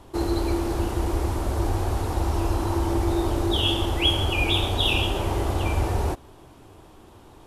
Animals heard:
Baltimore Oriole, Scarlet Tanager